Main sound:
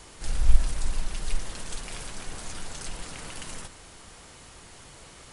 rain